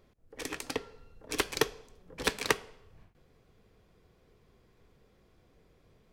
Sound of the hits of the button of a soap dispenser.
Sounds as something being cut but actually is the coming and going of the button of the soap dispenser.